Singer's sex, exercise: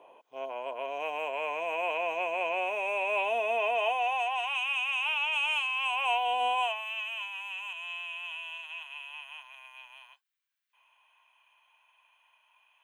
male, scales